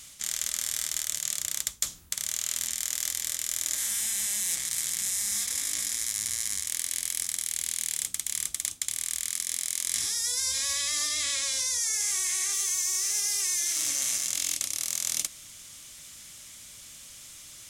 Recording of the hinge of a door in the hallway that can do with some oil.